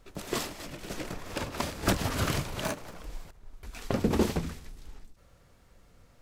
Cardboard, you go to the trash bin. Goodbye.
Recorded with Zoom H2. Edited with Audacity.
box, cardboard, destruction, litter, paper, tearing, trash, trash-bin, trashbin